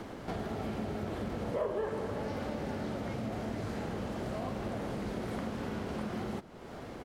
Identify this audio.
4ch surround atmo recording of the Hauptplatz (Main Square) in Graz/Austria. It is a warm summer evening, lots of people are shopping and going about their business. An accordion player can be heard in the midfield, as well as trams from the nearby stop. The recorder is situated in front of the City Hall, facing outward toward the square. People can be heard walking and talking in the arcades of the City Hall in the rear, a dog on the square starts barking toward the end of the recording.
Recorded with a Zoom H2
These are the FRONT channels of a 4ch surround recording, mics set to 90° dispersion.